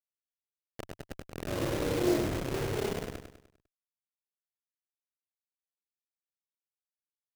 Processed chime glissando
Glissando on LP double-row chime tree. Recorded in my closet on Yamaha AW16-G using a cheap Shure mic. Highly processed with various filters (pitch, time, invert, etc.) in Audacity.